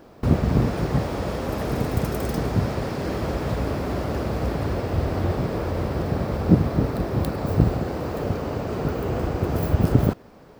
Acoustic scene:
park